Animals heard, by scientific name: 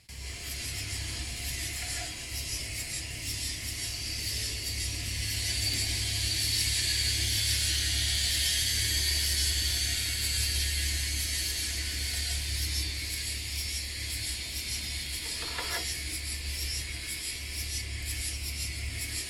Acanthoventris drewseni